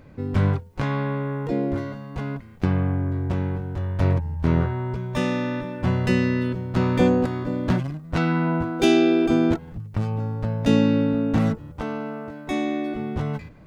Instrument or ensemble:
acoustic guitar